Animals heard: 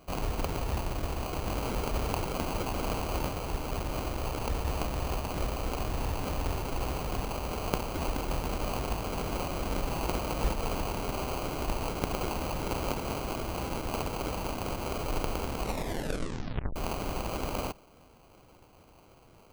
Eastern Wood-Pewee